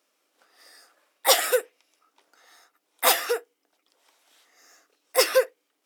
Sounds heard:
cough, respiratory sounds